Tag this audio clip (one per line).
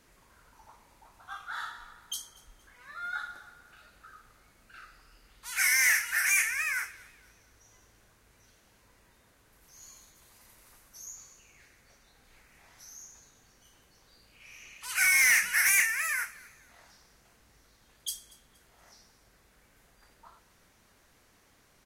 ailuroedus-melanotis
atherton-tablelands
bird
carbird
cat-bird
field-recording
lake-eacham
queensland
rain-forrest
stereo
tropical
tropics